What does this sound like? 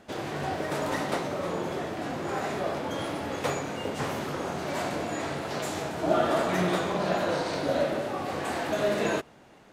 Piccadilly Circus Undergound Station Foyer
Standing in the foyer at Piccadilly Circus Underground station.
If you would like to support me please click below.
Buy Me A Coffee
UK, Transport, Lobby, Tube, Atmosphere, Ambience, Metro, London-Underground, Trains, Busy, TFL, Public-Transport, Atmos, Foyer, City, Subway, Commute, England, Public, Underground, United-Kingdom